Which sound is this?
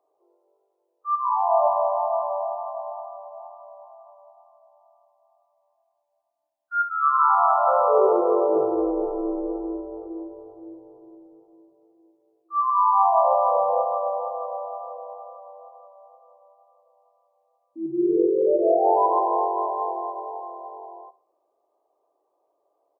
Flashback Synth
A series of synth sounds that can be used to precede or end a flashback or dream sequence in your project. Created in Soundtrap.